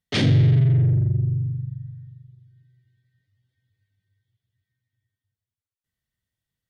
Dist Chr G up pm
E (6th) string 3rd fret, A (5th) string 2nd fret, and D (4th) string, open. Up strum. Palm mute.
chords, distortion, guitar-chords, rhythm